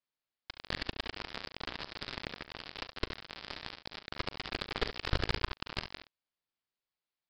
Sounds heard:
bird, wild animals, animal